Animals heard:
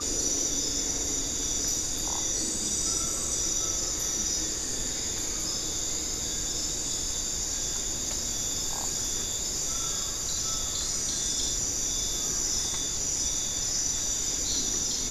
Amazonian Barred-Woodcreeper, Bartlett's Tinamou, Buckley's Forest-Falcon